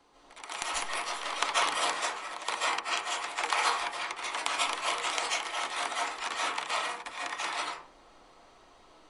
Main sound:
rain